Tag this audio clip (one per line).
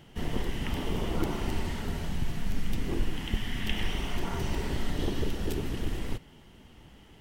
bridge
cable
contact
contact-microphone
field-recording
Fishman
Golden-Gate-Bridge
piezo
sample
sony-pcm-d50
V100
wikiGong